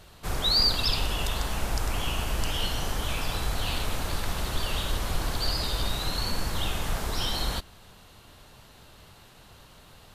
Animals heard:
Eastern Phoebe, Eastern Wood pewee, Red-eyed Vireo, Scarlet Tanager, Unknown Mammal